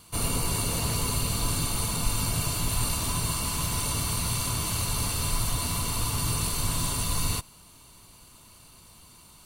Gas hob ignition
Igniting a gas burner on a kitchen worktop and letting it run. Picked the biggest hob to get the best sound. Recorded to test close-range capability of internal mics on my Google Pixel 6 smartphone. Edited in Adobe Audition.